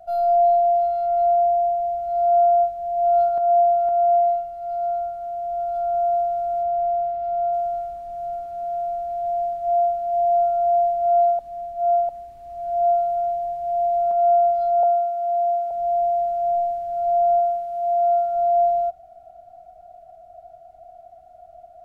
A wet finger rubbing on the outside edge of a crystal wine glass.
wine-glass, crystal, hum, frequency-hum